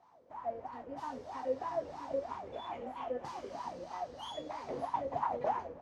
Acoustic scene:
bus